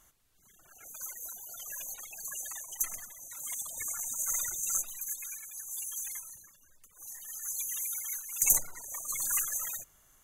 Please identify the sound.
Metal,Pipes,Scratch,Clank,Loud,Abrasive,Crash,Great,Hall
Part of a series of various sounds recorded in a college building for a school project. Recorded with a Shure VP88 stereo mic into a Sony PCM-m10 field recorder unit.
field-recording, school